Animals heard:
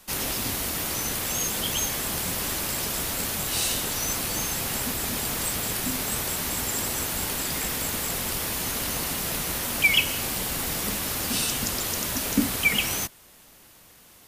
African Gray Flycatcher, Spotted Morning-Thrush